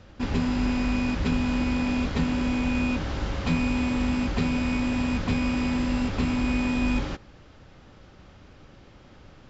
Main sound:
slide rail